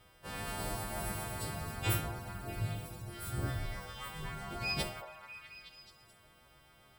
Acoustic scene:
elevator